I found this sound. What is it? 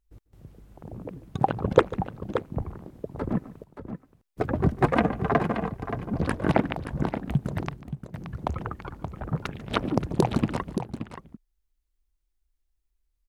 Water and bubbles pressuring through tube
Water being pushed back and forth through a tube interacting with air bubbles to make weird sounds.
For the geeks:
pipe, gurgle, drain, bubbling, thick, stream, water, blood, bubbles, flow, fluid, liquid, tube, gargling, pressure, air